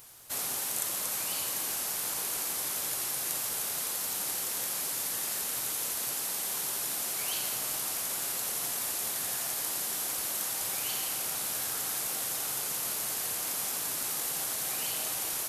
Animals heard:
Great Crested Flycatcher